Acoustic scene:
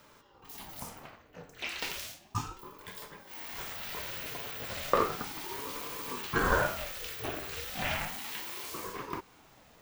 restroom